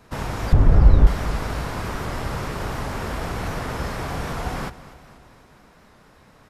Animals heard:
Rufous-collared Sparrow